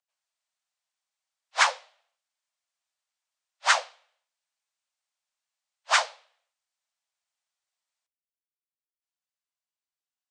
f Synth Whoosh 19
Swing stick whooshes whoosh swoosh
Swing, swoosh, whooshes, whoosh, stick